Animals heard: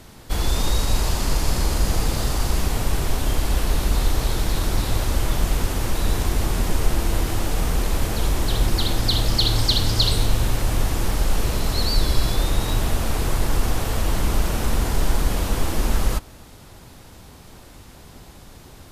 American Crow, Eastern Wood pewee, Ovenbird, Red Squirrel